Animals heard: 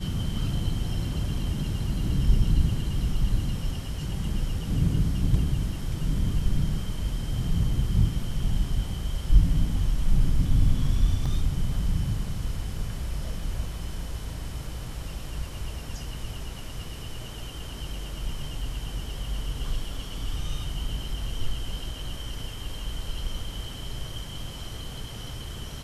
Boat-billed Flycatcher, Orange-fronted Parakeet, Rufous-capped Warbler